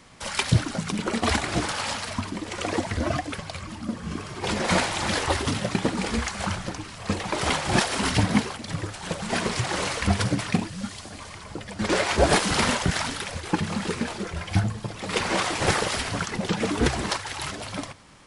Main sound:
waves